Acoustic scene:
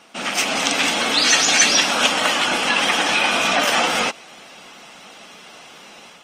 park